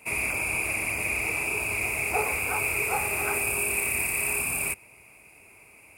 Regular silent night at my village in August. A lot of crickets, and far dog's barks.